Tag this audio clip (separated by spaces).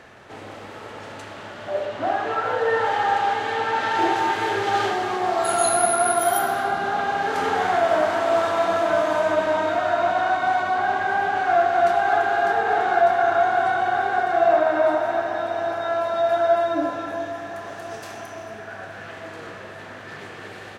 Arab Beirut Hamra Lebanon Pray islam mosque muezzin muslim quiet